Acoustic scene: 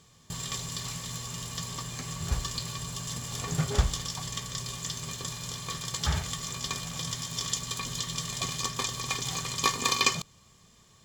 kitchen